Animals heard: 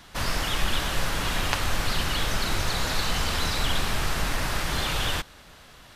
Ovenbird, Red-eyed Vireo